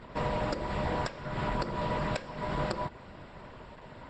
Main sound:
valve